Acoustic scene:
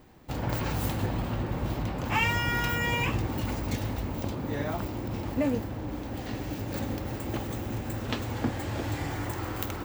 bus